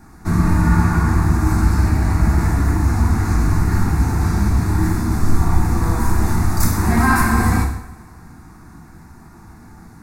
enviroment hospital
You can hear the environment of a Clínic Hospital corridor from Barcelona.